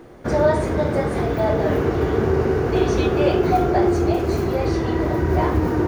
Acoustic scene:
subway